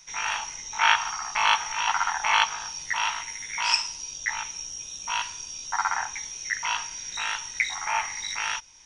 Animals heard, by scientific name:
Dendropsophus minutus, Pithecopus azureus, Scinax fuscovarius